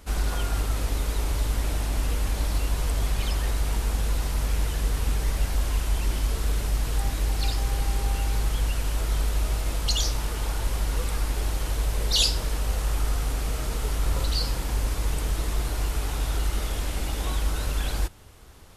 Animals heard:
Fischer's Lovebird